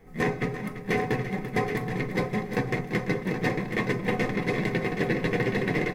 spinning bowl until it stops
inside-sample, spinning-bowl, bowl, spinning